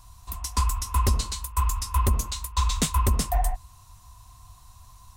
Ankylosing drum loop
A weird electronic drum loop.
loop, psychedelic, drum, techno